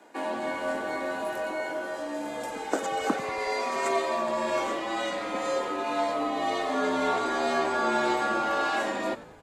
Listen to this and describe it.
This sound is recorded in crouse college in Syracuse university
ambience, crouse, mtc500-m002-s14